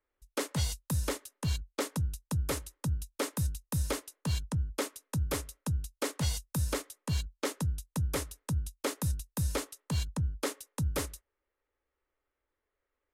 08 drumloop dnb
Drum And Bass drum loop extracted from an Ableton project that I chose to discontinue. No fancy effects, just a simple drum pattern with some elements.
drum-n-bass, dnb, drum, drum-loop